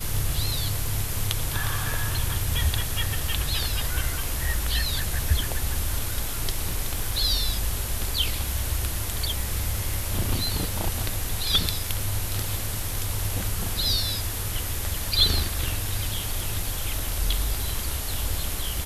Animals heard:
Erckel's Francolin, Eurasian Skylark, Hawaii Amakihi